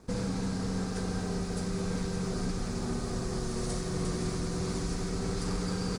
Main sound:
bus